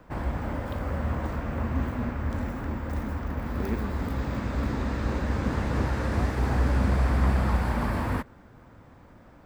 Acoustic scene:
residential area